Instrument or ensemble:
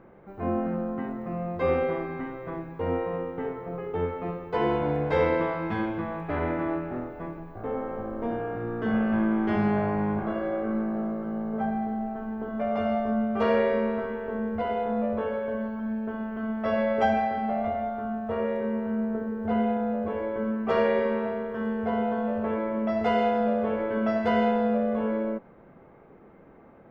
solo piano